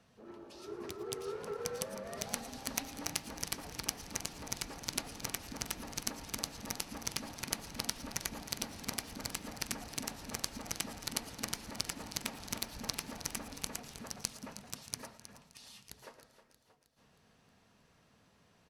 Power hammer - Billeter Klunz 50kg - Flat belt drive full cycle
Billeter Klunz 50kg flat belt drive full cycle.